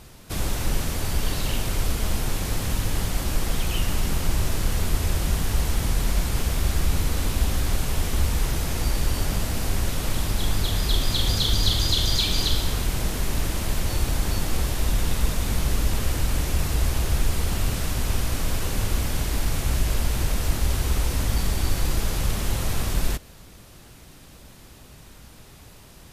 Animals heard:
Black-throated Green Warbler, Ovenbird, Red-eyed Vireo